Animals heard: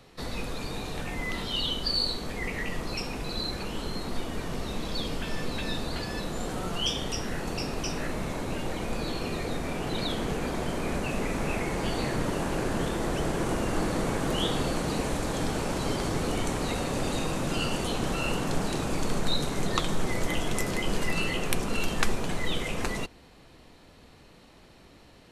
Hawaii Akepa, Iiwi